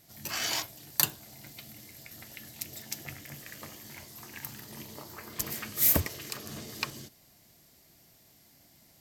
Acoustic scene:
kitchen